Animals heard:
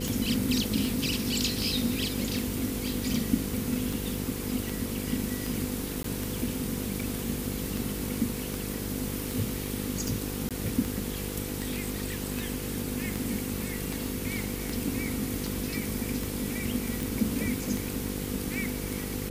White-browed Sparrow-Weaver